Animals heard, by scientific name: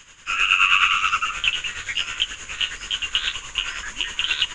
Boana bischoffi, Dendropsophus nahdereri, Leptodactylus latrans, Rhinella icterica, Scinax perereca, Sphaenorhynchus surdus